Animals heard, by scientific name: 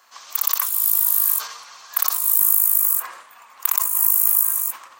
Orchelimum pulchellum